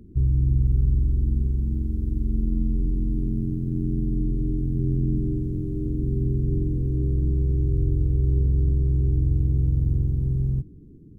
One note created with the "Dronos" VST
Effect: Reverb
ambient, atmospheric, bass, cavern, cavernous, deep, effect, fx, loop, odds, sound, soundscape, sub, subwoofer